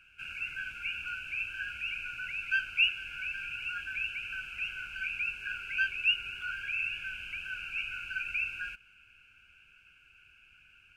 Stereo ambient field recording of coqui frogs calling in the evening in a eucalyptus forest on the Hamakua Coast of the Big Island of Hawaii, made using an SASS.
Coqui-Frogs, Forest, Frogs, Hawaii, SASS, Stereo, Tropical